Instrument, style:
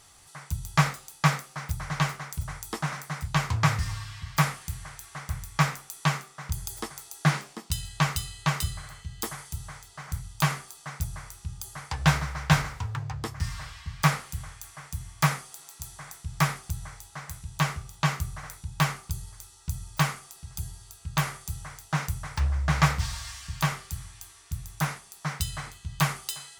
drum kit, funk